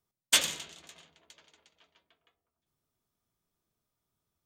throwing pebbles onto metal10
Contact mic on a large metal storage box. Dropping handfuls of pebbles onto the box.
stones, pebble, pebbles, percussive, metal, impact, stone, percussion, tapping, rubble, clack, contact-mic, gravel, piezo, tap, clacking, rocks, metallic